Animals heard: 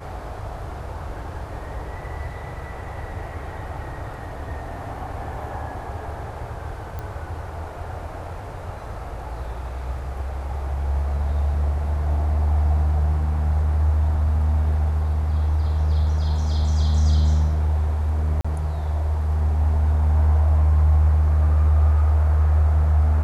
Ovenbird